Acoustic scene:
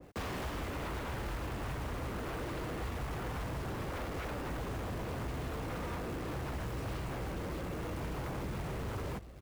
subway